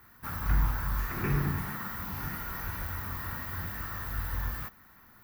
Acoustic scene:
elevator